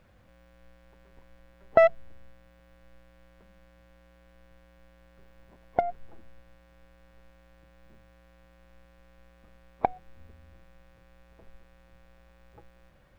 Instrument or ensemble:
electric guitar